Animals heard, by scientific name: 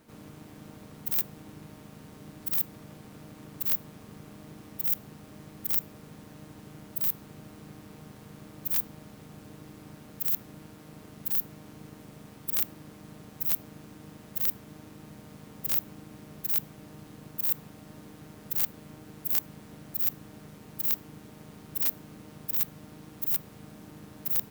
Ephippiger diurnus